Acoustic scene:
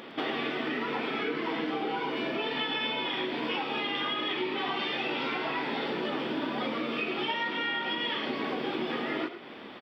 park